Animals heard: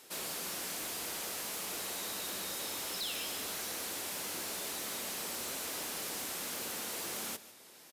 Black-throated Green Warbler, Blue-headed Vireo, Winter Wren